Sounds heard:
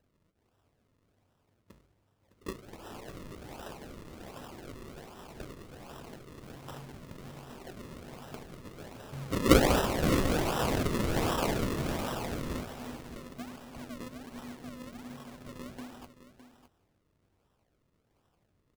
running water, toilet flushing